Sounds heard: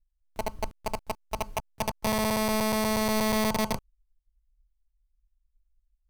telephone, alarm